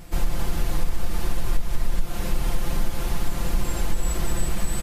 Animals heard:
Golden-crowned Kinglet